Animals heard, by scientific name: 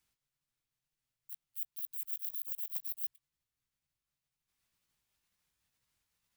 Phaneroptera falcata